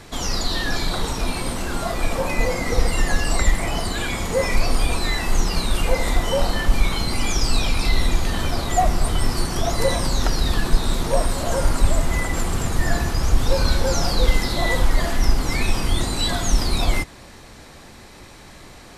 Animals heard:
Rufous-collared Sparrow, Yellow-backed Oriole